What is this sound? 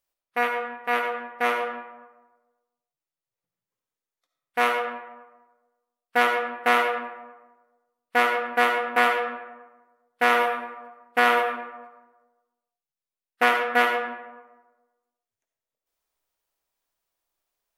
Brass Bulb Horn 1
Old Brass Horn. Recorded with MOTU Traveler and AT 2035
Bulb, Horn, Old, Rubber, Squeeze